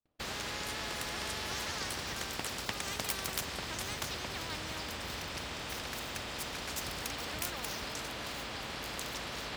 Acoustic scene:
residential area